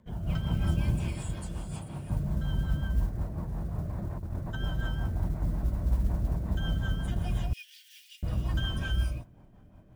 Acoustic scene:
car